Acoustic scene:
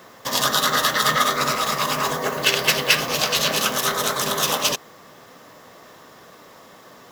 restroom